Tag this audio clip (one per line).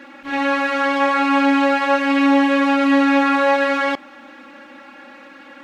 2
c
multisample
strings
synth